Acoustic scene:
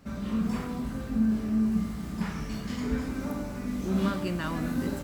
restaurant